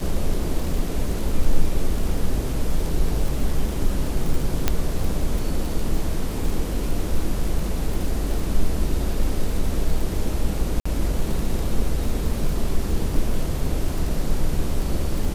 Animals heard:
Black-throated Green Warbler